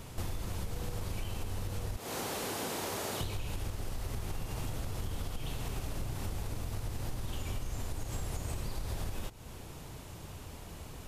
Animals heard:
Blackburnian Warbler, Eastern Wood pewee, Red-eyed Vireo